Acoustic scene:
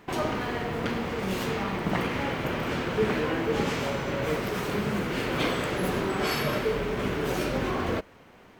subway station